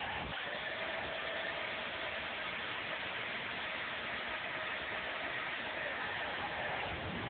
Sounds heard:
engine, drill, power tool, tools